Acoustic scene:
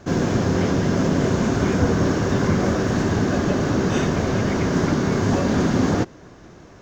subway